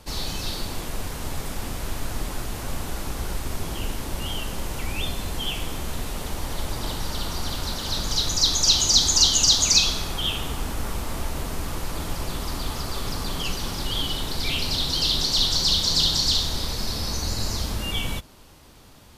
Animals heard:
American Crow, Chestnut-sided Warbler, Ovenbird, Red-breasted Nuthatch, Scarlet Tanager, Wood Thrush